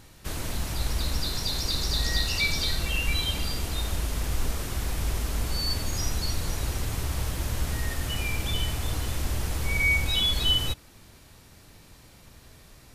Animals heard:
Hermit Thrush, Ovenbird